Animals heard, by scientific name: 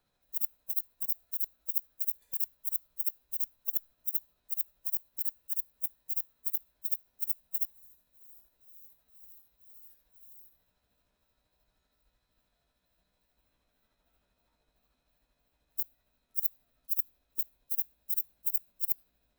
Platycleis intermedia